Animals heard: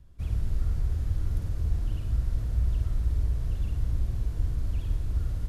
American Crow, Red-eyed Vireo